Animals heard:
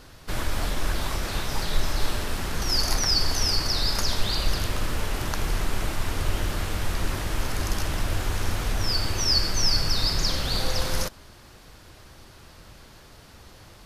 Louisiana Waterthrush, Ovenbird